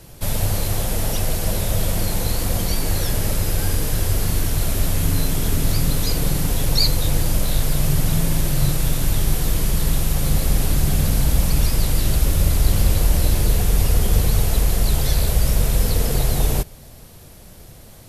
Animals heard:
Eurasian Skylark, Hawaii Amakihi, Hawaiian Hawk